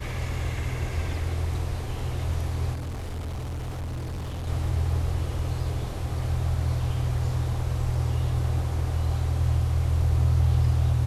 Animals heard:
Red-bellied Woodpecker, Red-eyed Vireo